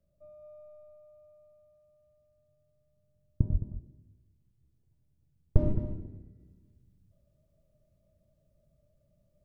Heavy Steel Pipe 01 Under Water
The file name itself is labeled with the preset I used.
Original Clip > Trash 2.
cinematic, clang, distortion, drop, hit, horror, impact, industrial, metal, metal-pipe, percussion, resonance, ringing, scary, sci-fi, smash, steel, steel-pipe